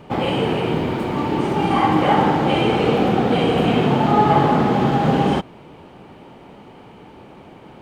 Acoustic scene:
subway station